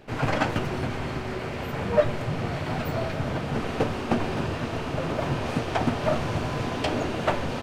Interior Steam Train Between Carriages
Recorded inside a slow moving steam passenger train. Recorded on a Zoom 4.
steam-train, railway, train, rail